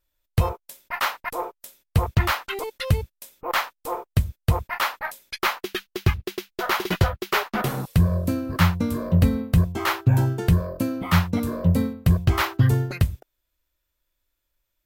goofy chip tune, some mario paint sounds
beat, cheesy, chill, chip, chiptune, happy, loop, midi, silly, vgm, video-game